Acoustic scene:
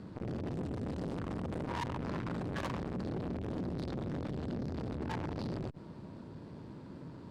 residential area